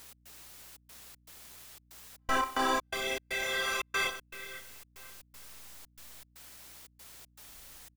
A quick little soundbite representing a victory or triumph. Created using free tools in GarageBand.